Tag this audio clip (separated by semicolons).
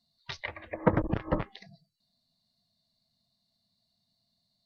Blocked; Field-Recording; Microphone; Technology; White-Noise; Mic; Foley; Effect; FX; Public; Glitch; Abstract; School